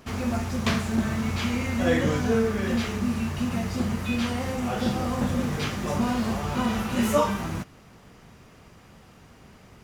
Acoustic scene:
cafe